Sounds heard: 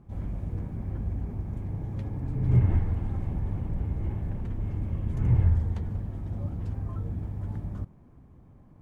train, rail transport, vehicle